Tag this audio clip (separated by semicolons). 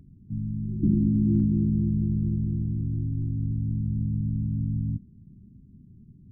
buddism; terrifying